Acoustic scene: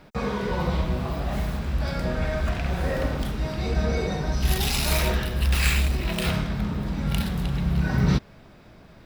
restaurant